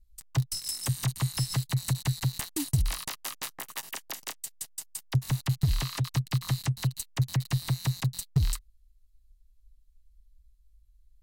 Glitch Drums 003
Drums, Glitch, Loop, Sample